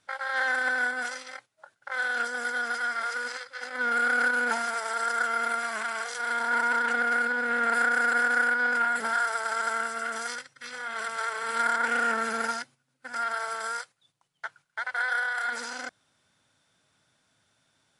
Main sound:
insect buzz